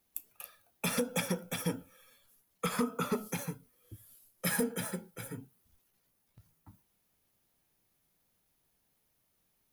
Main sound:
cough